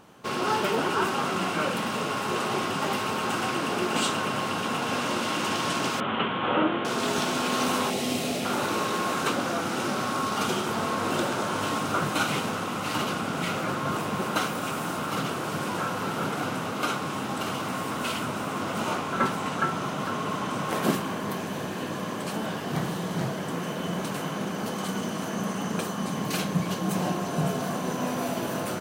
flinders st trams
trams outside Flinders St Station Melbourne Australia
city, field-recording, traffic, Melbourne, trams, people